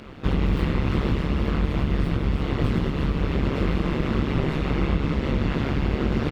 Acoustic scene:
subway